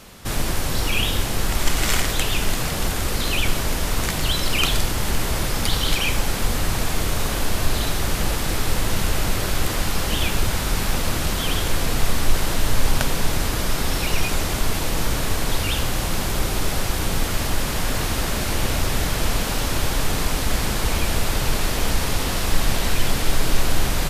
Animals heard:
Red-eyed Vireo